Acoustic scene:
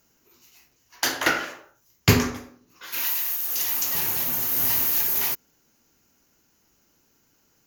restroom